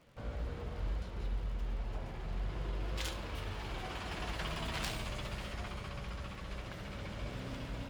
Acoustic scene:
street